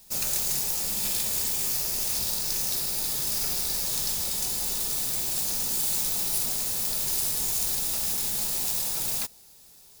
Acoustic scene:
restaurant